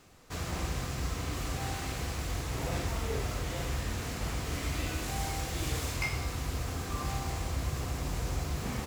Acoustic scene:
restaurant